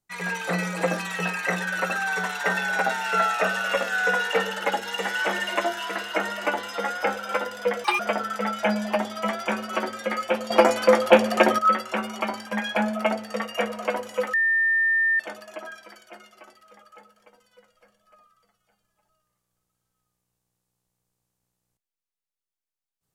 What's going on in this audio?
Another cool sound made on an inexpensive Fender Telecaster, a GK-2 pickup and a Roland GR-33 Guitar Synth.
Lots of tension.
GR-33, guitar, MIDI-guitar, Roland, synth, Tension